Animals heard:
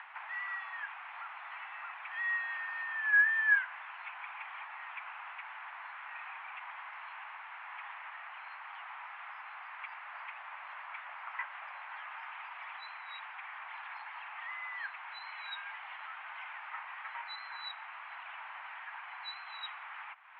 Pygmy Batis, Red-backed Scrub-Robin